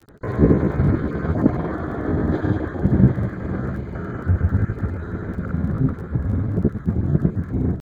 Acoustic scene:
residential area